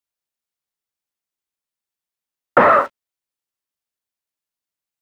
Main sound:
cough